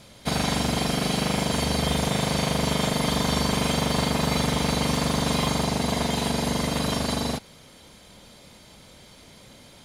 A Jack Hammer hammering away at a construction site a few houses away. Recorded from an open window in Summer.